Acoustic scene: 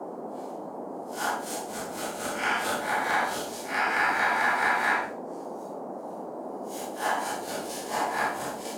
kitchen